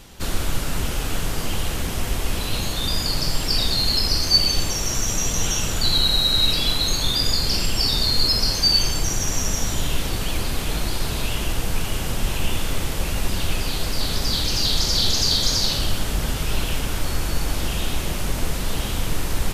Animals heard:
Black-throated Green Warbler, Ovenbird, Red-eyed Vireo, Winter Wren